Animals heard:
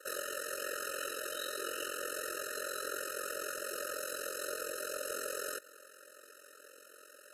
Scarlet Tanager